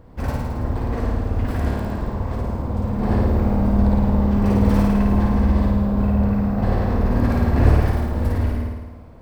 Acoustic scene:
bus